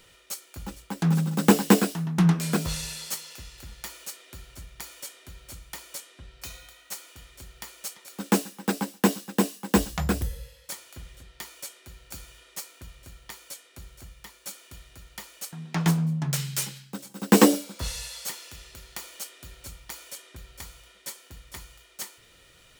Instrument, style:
drum kit, latin